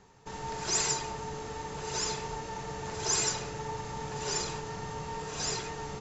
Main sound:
slide rail